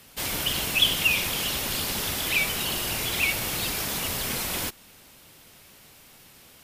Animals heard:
Violet-backed Starling